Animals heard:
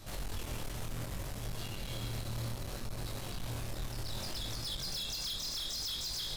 Black-throated Blue Warbler, Ovenbird, Pine Warbler, Red-eyed Vireo, Wood Thrush